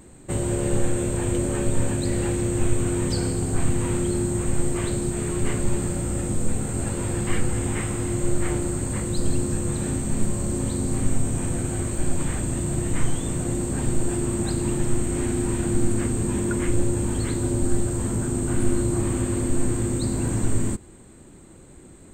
Afternoon ambience at the lagoon at the Hacienda Concepcion near Puerto Maldonado, Peru. Birds are close, and motorboats travel down the nearby Madre De Dios River, near the Tambopata River.
Amazon, Jungle, Rain Forest, Madre De Dios, Tambopata, River, bird, motorboat, insect, lagoon
recorded on 21 June 2014 with a Zoom H4. Very little processing (only gain adjustment).